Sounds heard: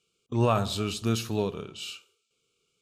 human voice